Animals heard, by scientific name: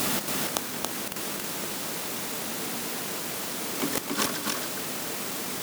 Acrometopa macropoda